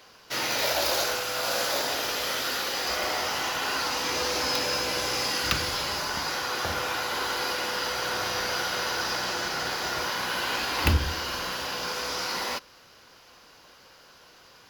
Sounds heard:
vacuum cleaner, window open close